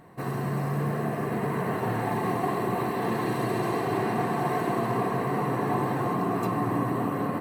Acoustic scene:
street